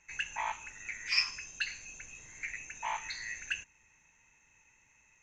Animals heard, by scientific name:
Dendropsophus minutus, Dendropsophus nanus, Leptodactylus podicipinus, Scinax fuscovarius